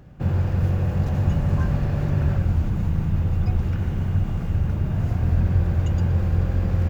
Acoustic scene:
car